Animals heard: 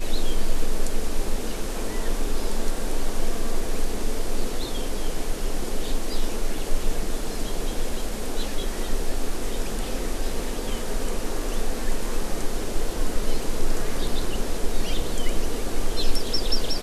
Hawaii Amakihi